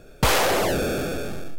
Quick Downward Noise2fad
downward noise fading